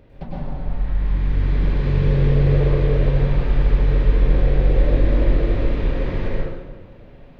LAYERS 006 - Chrunched Church Organ Drone Pad - F#1
LAYERS 006 - Chrunched Church Organ Drone Pad is an extensive multisample package containing 97 samples covering C0 till C8. The key name is included in the sample name. The sound of Chrunched Church Organ Drone Pad is mainly already in the name: an ambient organ drone sound with some interesting movement and harmonies that can be played as a PAD sound in your favourite sampler. It was created using NI Kontakt 3 as well as some soft synths (Karma Synth) within Cubase and a lot of convolution (Voxengo's Pristine Space is my favourite) and other reverbs as well as NI Spectral Delay.
artificial, drone, multisample, organ, pad, soundscape